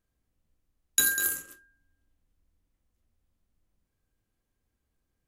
used a ZOOM H6 to record several coins, which i dropped in a ceramic bowl. Handy for toiletladies ;)